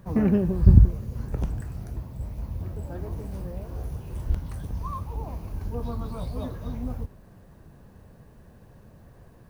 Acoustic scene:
park